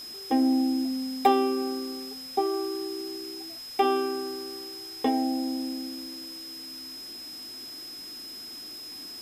playing around and strumming a ukelele
field-recording, music, ukelele